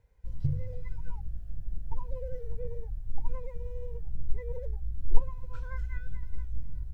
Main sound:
mosquito